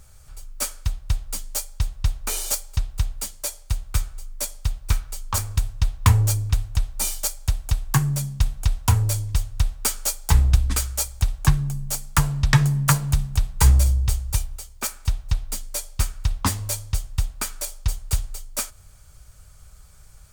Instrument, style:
drum kit, latin